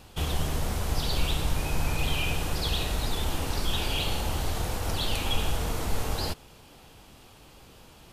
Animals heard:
Red-eyed Vireo, Tufted Titmouse